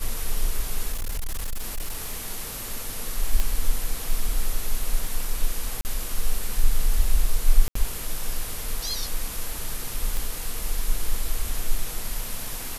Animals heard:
Hawaii Amakihi